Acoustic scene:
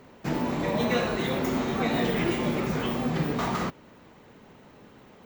cafe